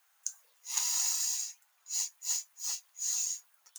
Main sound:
sniff